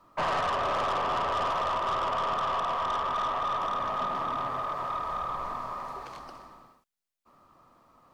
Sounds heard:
train, rail transport, vehicle